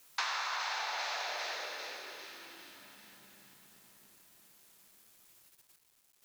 BX Spring 03
Impulse Response of a Swiss made analog spring reverb. There are 5 of these in this pack, with incremental damper settings.
Impulse, IR, Response, Reverb, Spring